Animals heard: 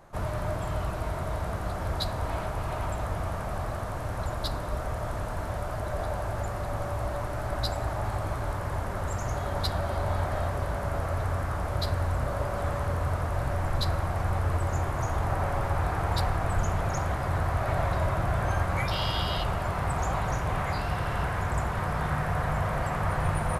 Black-capped Chickadee, Red-winged Blackbird